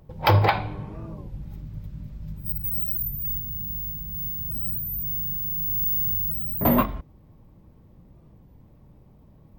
Television Switch High Ringing
Switching a TV set on. High ringing sound and other noises.
Recorded with Edirol R-1.
frequency, high, set, switched, noise, button, tv, static, television, switching, switch, ringing